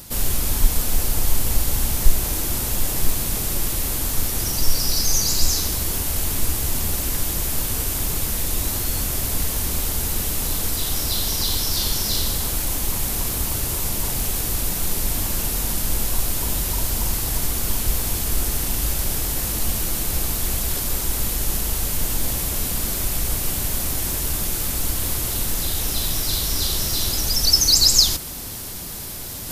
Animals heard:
Chestnut-sided Warbler, Eastern Wood pewee, Ovenbird